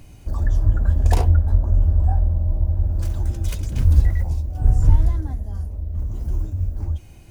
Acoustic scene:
car